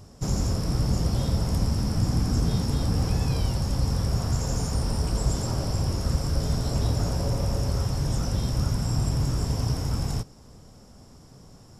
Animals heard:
Black-capped Chickadee